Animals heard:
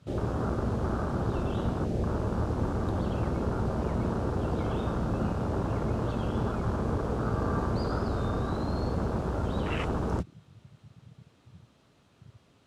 Eastern Wood pewee, Red-eyed Vireo